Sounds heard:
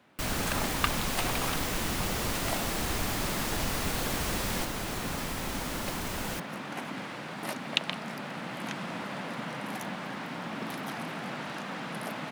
waves and surf, ocean, water